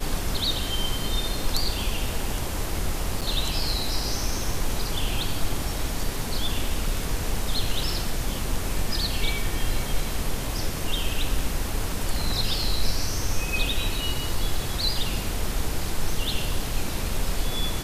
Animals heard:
Black-throated Blue Warbler, Hermit Thrush, Red-eyed Vireo